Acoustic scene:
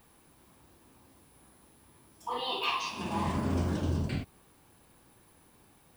elevator